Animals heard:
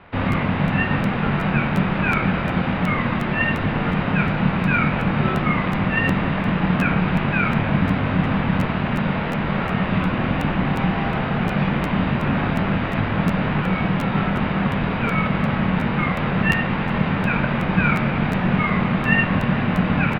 Yellow-backed Oriole